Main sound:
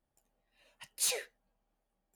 sneeze